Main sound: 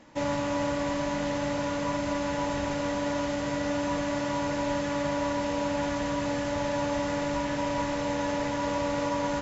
fan